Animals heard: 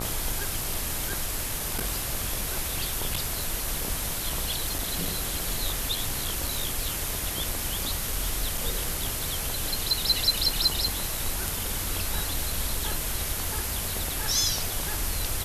Erckel's Francolin, Eurasian Skylark, Hawaii Amakihi